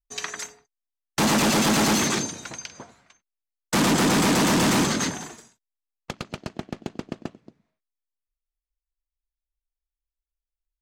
Various gunfire sounds of a vehicle-mounted 50 Cal. Machine Gun.